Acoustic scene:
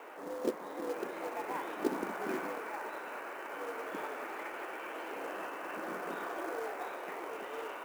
residential area